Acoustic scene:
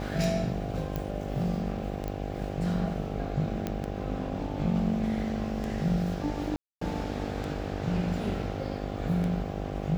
cafe